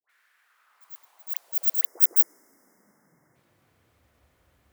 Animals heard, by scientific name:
Odontura stenoxypha